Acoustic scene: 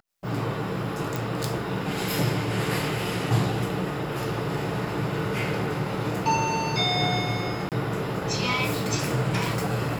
elevator